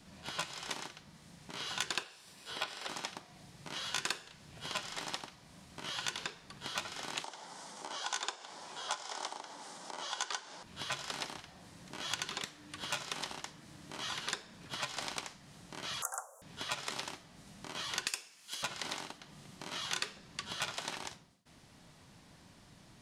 An old rocking chair in movement on the wooden floor of an apartment in Montreal.